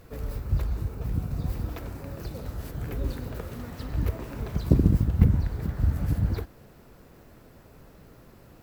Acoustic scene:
park